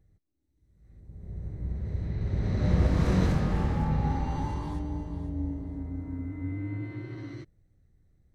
Sci-fi sound effects (4)
Sound design elements.
Effects recorded from the field of the ZOOM H6 recorder,and microphone Oktava MK-012-01,and then processed.
Sound composed of several layers, and then processed with different effect plug-ins in: Cakewalk by BandLab, Pro Tools First.
I use software to produce effects:
Ableton Live
VCV RACK 0.6.0
Pro Tools First
abstract, atmosphere, background, cinematic, dark, destruction, drone, futuristic, game, glitch, hit, horror, impact, metal, metalic, morph, moves, noise, opening, rise, scary, Sci-fi, stinger, transformation, transformer, transition, woosh